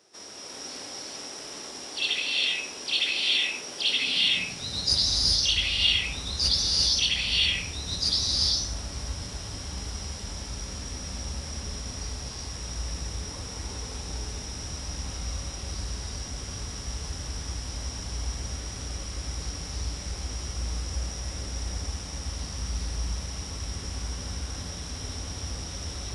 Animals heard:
Cabanis's Wren